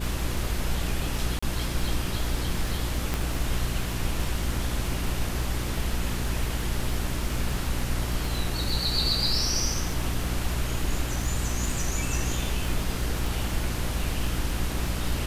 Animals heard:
Black-and-white Warbler, Black-throated Blue Warbler, Ovenbird, Red-eyed Vireo, Swainson's Thrush